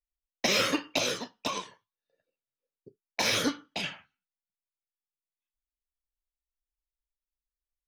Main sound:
cough